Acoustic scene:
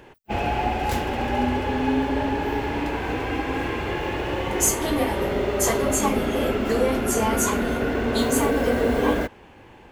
subway